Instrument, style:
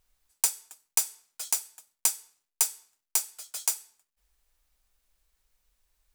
drum kit, hiphop